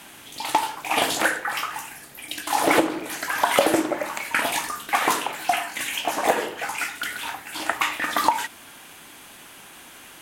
rinse floorcloth
bathroom, floorcloth, cleaning, water, rinse